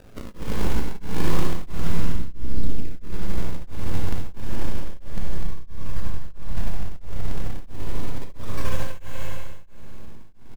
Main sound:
mosquito